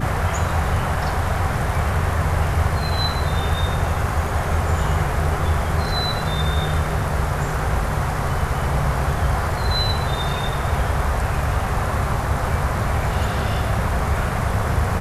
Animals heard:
Black-capped Chickadee